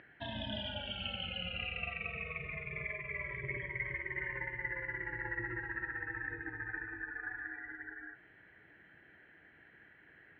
Spaceship Engine Landing
I am doing a growling sound using a preset called Powering Down.
To ME this sounds like a spaceship landing or is powering down.
To you this sound can be anything you all like.